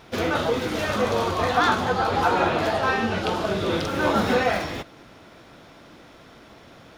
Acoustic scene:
crowded indoor